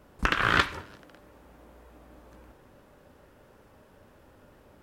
0034 Bag Drop
Recordings of the Alexander Wang luxury handbag called the Rocco. Bag drop on the hardwood floor